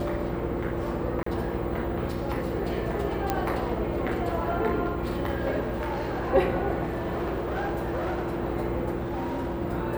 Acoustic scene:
crowded indoor